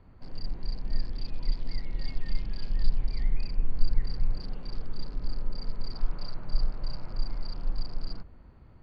Singing Birds 1 (Kouri Forest - Salonika) 22.05.12 18:10
Afternoon songs from little birds in the forest of Kouri near Asvestochori village Thessaloniki, Greece.
Bad time, the noise of a passing car. I use Adobe Audition CS 5.5 for better results. Recording Device: ZOOM Handy Recorder H2.
Kouri, Rellax, Environment, Forest, Birds, Vehical